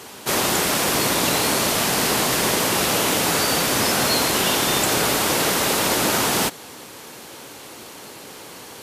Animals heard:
Eastern Wood pewee, Hermit Thrush